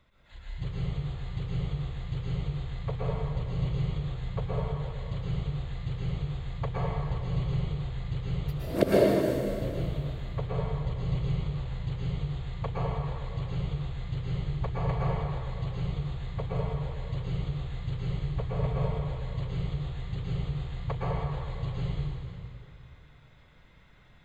Sound of plunger with pitch lowered and repeated with a consistent tempo. Sound also has loud reversal of sound in the middle. Recorded on mac Apple built in computer microphone. Sound was further manipulated in Reaper sound editor.
chopped, experimental-audio, f13, fnd112, Plunge, reverse, tempo